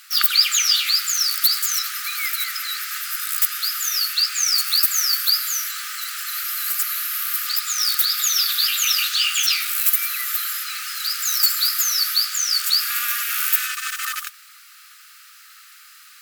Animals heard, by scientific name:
Poecilimon nobilis